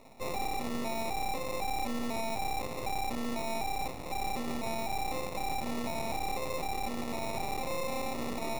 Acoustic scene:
cafe